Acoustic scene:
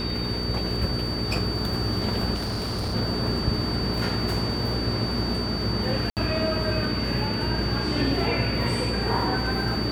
subway station